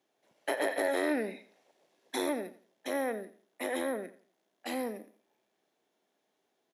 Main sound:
throat clearing